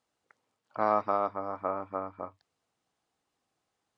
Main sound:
laughter